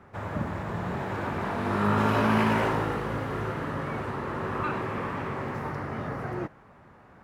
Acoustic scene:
street